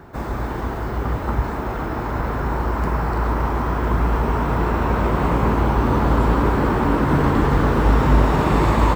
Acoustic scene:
street